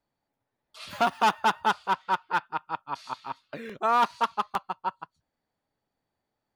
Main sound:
laughter